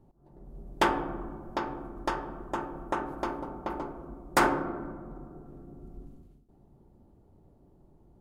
knock on the metal lattice
field notes, sounds of metal crashes